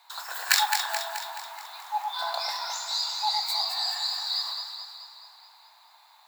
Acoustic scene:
park